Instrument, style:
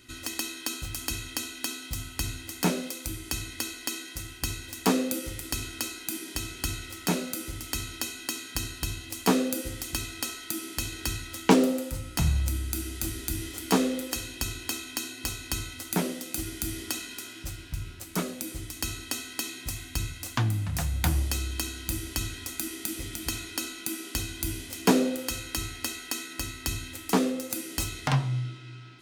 drum kit, latin